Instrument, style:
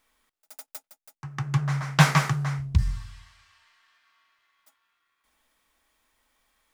drum kit, jazz